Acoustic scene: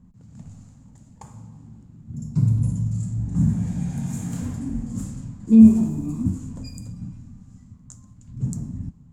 elevator